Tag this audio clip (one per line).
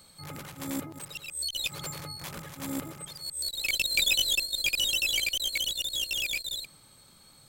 beats
tabla
glitch
noise
circuit
bent
tribal